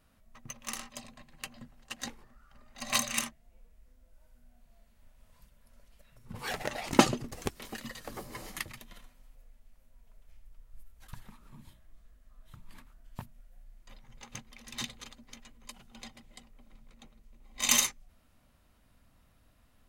letting wooden beads fall down metal bars (a baby toy)
one in a series of recordings taken at a toy store in palo alto.
clinking, falling, metal, toy, toy-store, tumbling, wooden-beads